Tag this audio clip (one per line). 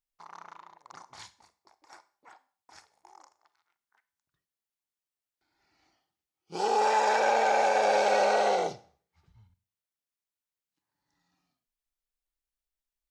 beast
creature
horror
monster
roar
undead
zombie